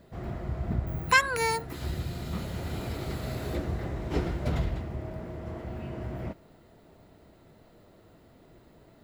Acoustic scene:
subway